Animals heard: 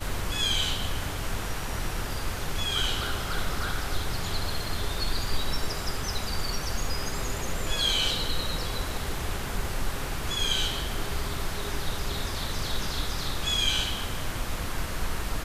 American Crow, Blue Jay, Ovenbird, Winter Wren